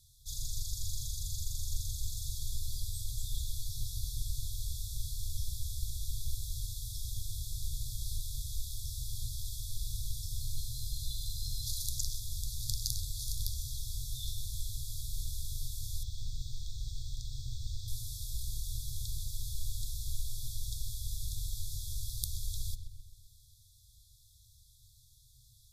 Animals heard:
Red Squirrel, Yellow-rumped Warbler